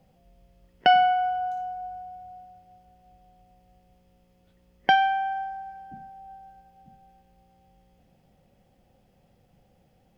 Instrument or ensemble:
electric guitar